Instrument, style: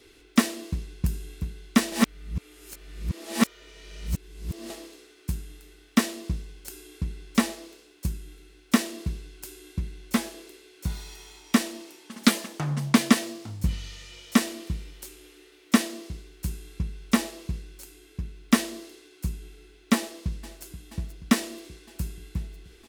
drum kit, rock